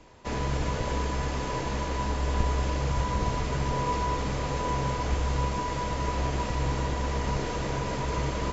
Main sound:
fan